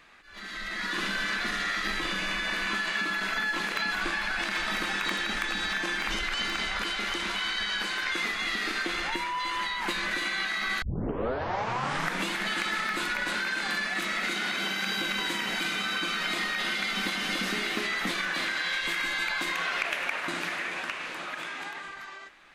Castellers Pl Ajuntament
This sound recorded with an Olympus WS-550M is the sound of the ambient during a human castle in the main square of Figueres-
castle, flutes, folk, human